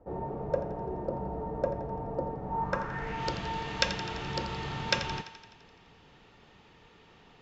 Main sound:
valve